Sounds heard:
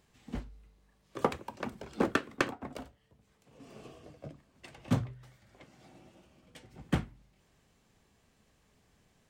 wardrobe drawer open close